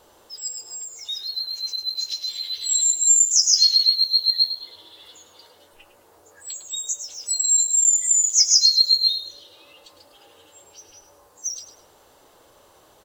A Bluetit are singig around the birdfeding in the winter.
Mikrophones 2 OM1(line-audio)
Wind protect Röde WS8
birdfeed, soundscape, tit, Tits, tweet, whistle, zoom